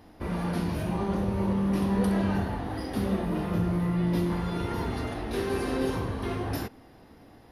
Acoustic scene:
crowded indoor